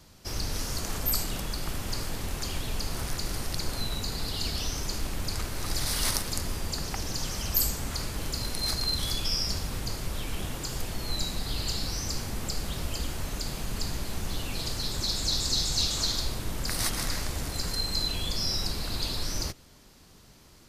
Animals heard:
Black-throated Blue Warbler, Black-throated Green Warbler, Eastern Chipmunk, Ovenbird